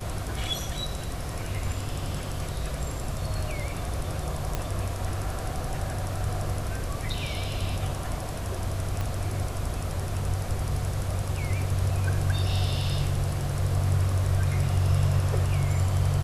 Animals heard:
Common Grackle, Eastern Bluebird, Red-winged Blackbird